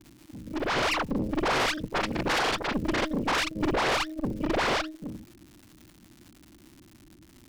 Create a new audio track.
Generate > 3 Tones with parameters :
Sawtooth, 493Hz, amplitude : 1, 1s
Sawtooth, 440Hz, amplitude : 1, 1s
Sawtooth, 293Hz, amplitude : 1, 1s
The length of the audio track is now 3secondes.
Apply a Phaser effect with parameters :
Stages : 2, LFO (Hz):0.4, LFO (Deg):0,Depth:100,Feedback:0%
From 0.00s to 0.50s of the track, apply Fade In effect.
From 2.50s to the end of the track, apply Fade Out effect.
Use "Change Tempo" on the track : set Length -> To : 5s
From 1.50s 3.50s of the track, apply a Phaser effect with parameters :
Stages : 24, LFO (Hz):0.1, LFO (Deg):50,Depth:180,Feedback:80%
Normalize.
Sawtooth, Audacity, Effect, SwapGun, Phaser